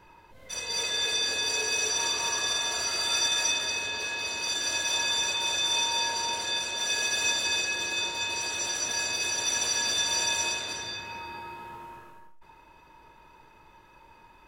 School Bell
our, town